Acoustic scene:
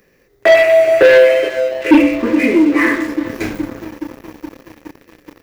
elevator